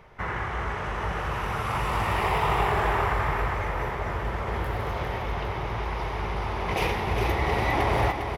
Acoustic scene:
street